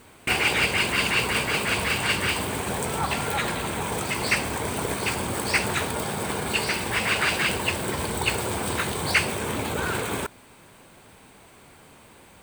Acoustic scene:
park